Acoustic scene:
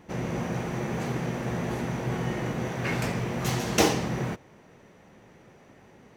cafe